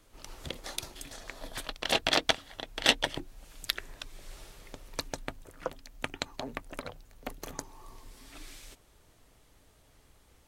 drinking woman
A lady opens the plastic bottle with water, drinks, sips, breathes. Recorded in the speaker booth with Neumann U87ai, during voiceover rec. session.